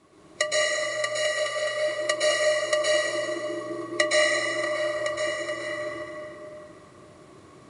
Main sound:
drip